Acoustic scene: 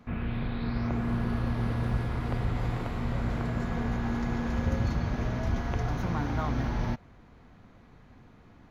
subway station